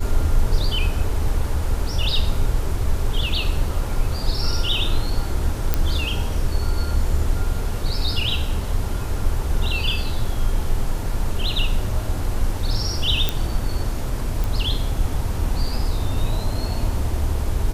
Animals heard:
Black-throated Green Warbler, Eastern Wood pewee, Red-eyed Vireo